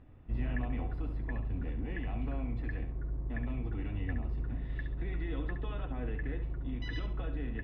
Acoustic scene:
car